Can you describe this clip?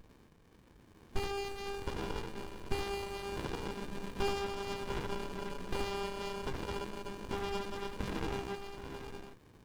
Antique table clock (probably early 20th century) chiming seven times.